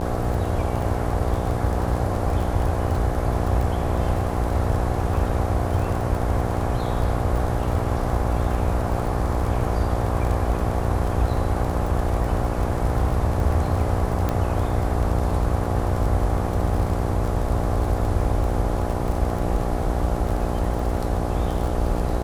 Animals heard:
Gray Catbird